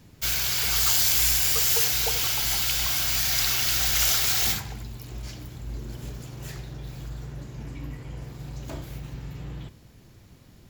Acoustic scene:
restroom